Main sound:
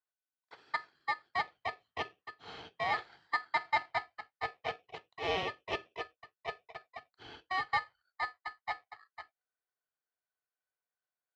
laughter